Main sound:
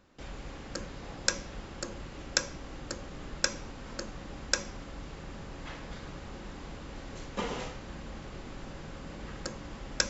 valve